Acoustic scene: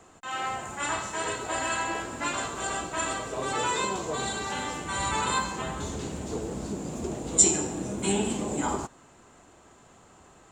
subway station